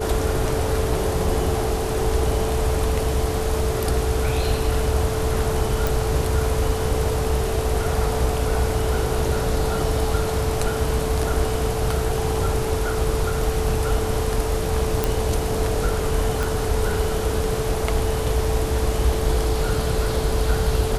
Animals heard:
American Crow